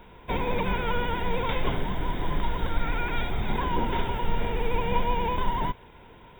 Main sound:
mosquito